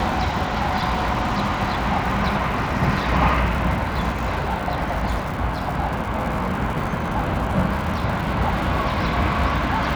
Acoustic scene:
park